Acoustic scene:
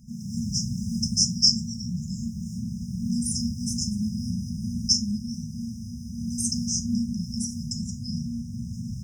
subway